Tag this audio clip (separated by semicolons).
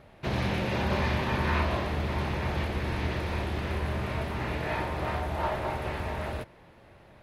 bell; depart; stereo; train